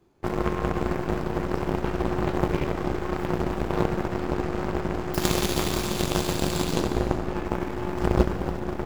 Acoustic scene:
subway